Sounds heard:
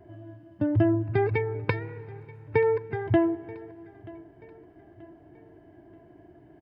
electric guitar, guitar, plucked string instrument, musical instrument, music